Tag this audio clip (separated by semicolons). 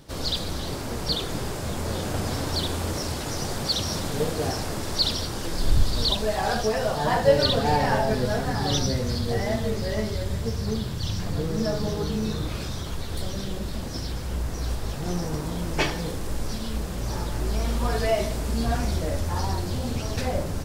bird; countryside; forest; nature; village